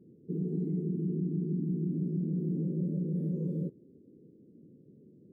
Aeolius Harpman,The Ballad of is an edited section from a recording session January 2001. I recorded the sounds of several lengths of nylon sting stretched across 20 or so feet of open yard. This was recorded in the winter. A computer was set up to take a series of 10 minute samples every half hour.
So there you have it, the Ballad of Aeolius Harpman.
~ Enjoy